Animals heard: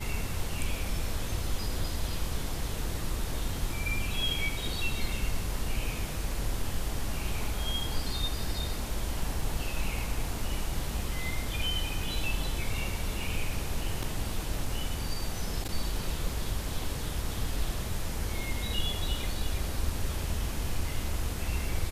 American Robin, Hermit Thrush, Ovenbird